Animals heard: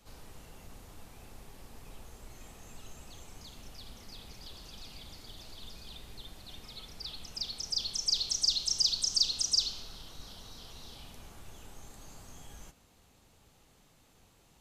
American Robin, Black-and-white Warbler, Ovenbird